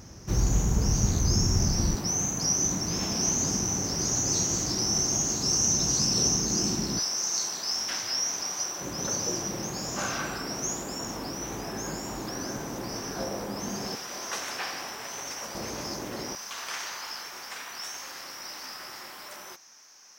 summer evening in town
For all of you, who live in the northern hemisphere: here is something of things to come. Mind you, the recording sounds pretty low-fi...but I love those swifts.